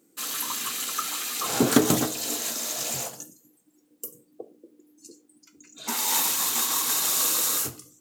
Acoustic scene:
kitchen